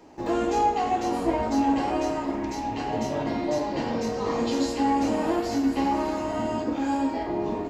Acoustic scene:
cafe